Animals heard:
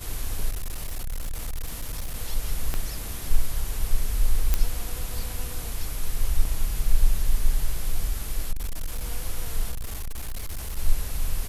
Hawaii Amakihi